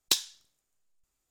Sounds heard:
gunshot and gunfire, explosion